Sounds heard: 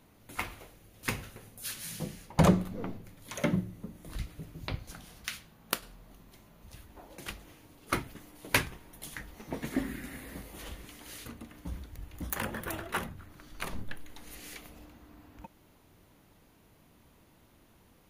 door open close, footsteps, light switch, window open close